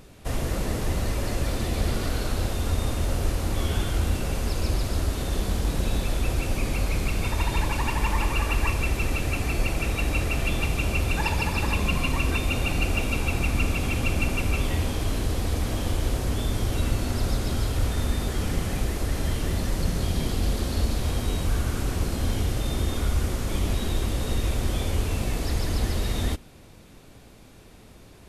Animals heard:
Northern Flicker